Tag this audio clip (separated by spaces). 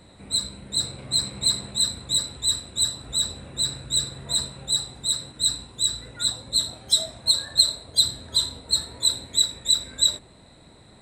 Bengaluru chirping squirrel